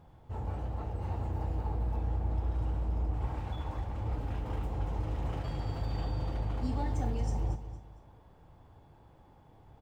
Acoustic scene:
bus